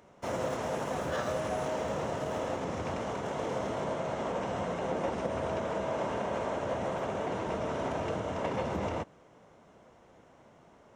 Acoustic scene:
subway